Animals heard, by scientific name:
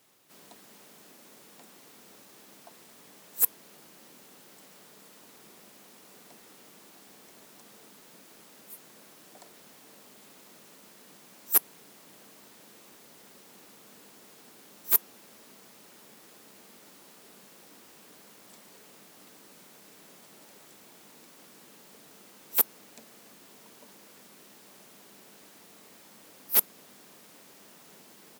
Poecilimon affinis